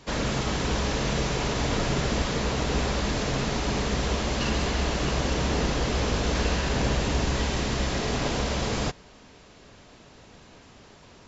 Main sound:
fan